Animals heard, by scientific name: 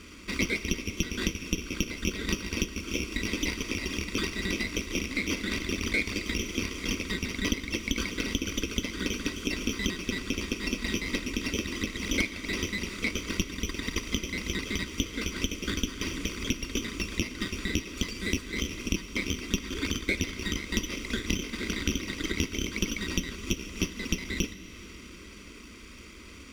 Boana bischoffi, Dendropsophus minutus, Leptodactylus latrans, Sphaenorhynchus surdus